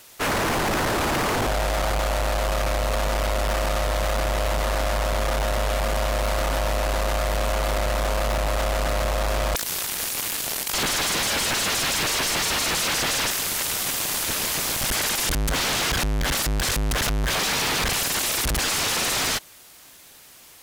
live modular jamb
annoying, digital, harsh, live, modular, noise, synth